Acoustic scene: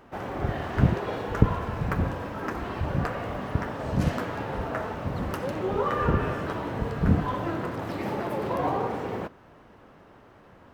crowded indoor